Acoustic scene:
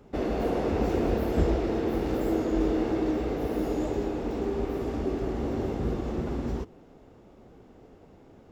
subway